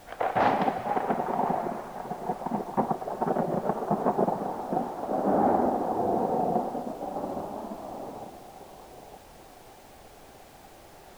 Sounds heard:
thunder, thunderstorm